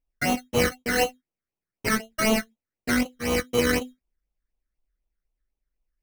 Modern Roots Reggae 14 090 Bmin A Samples
090, 14, A, Bmin, Modern, Reggae, Roots, Samples